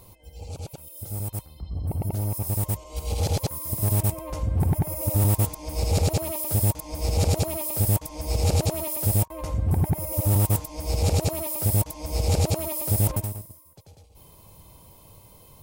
a nightmare of bumblbeezzzz
A sound reminded me of my previous fear of getting stung by a massive bumblebee buzzing 8 yrs old I got stung by it at the end of the day but the sound of it I found terrifying This i cobbled together for very short low frequency loop just enhancing along the way etc etc I am ashamed to say I cant recall the steps to make same on Audition
unreal, synthesised, effects, sound